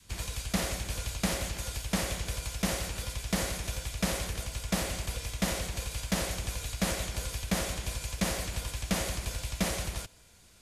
Metal Drums 6 Doubletime
metal drums doubletime
doubletime, drums, metal